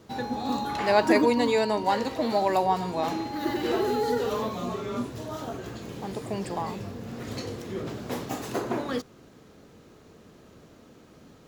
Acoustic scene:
restaurant